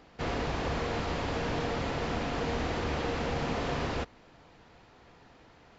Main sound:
fan